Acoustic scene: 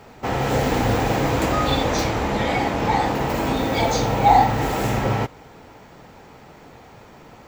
elevator